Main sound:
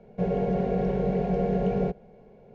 pump